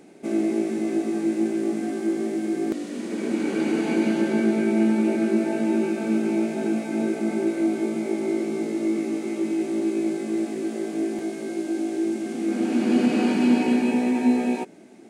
Sinister Drones
Drone sounds that I remixed from piano playing. Used Paulstretch.
drone, menacing